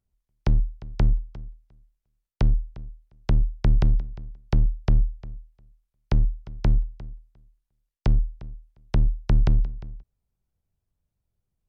Korg drum M Kick 001
kick drum loop made on a korg drum machine approx 85 bpm
kick, 808-style, loop, beat